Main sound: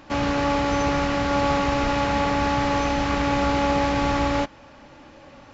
fan